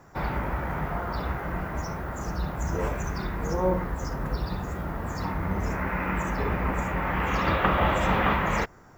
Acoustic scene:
residential area